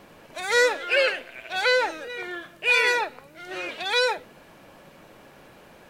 Here is a strange meewing sound that a group of deer made at a nature park.